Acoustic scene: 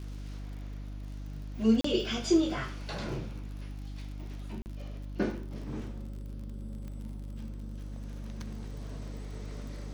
elevator